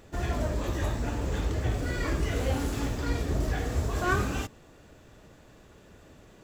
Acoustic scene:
crowded indoor